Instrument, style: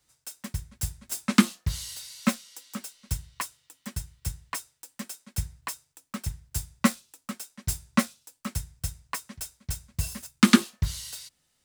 drum kit, soul